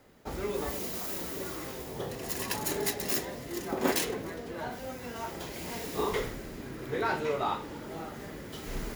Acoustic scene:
restaurant